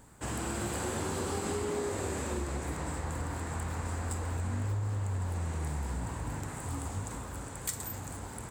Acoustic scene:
street